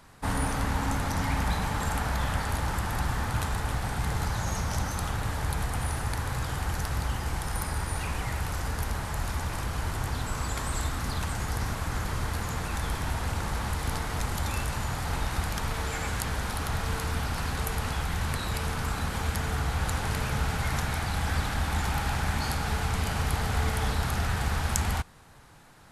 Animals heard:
Common Yellowthroat, Gray Catbird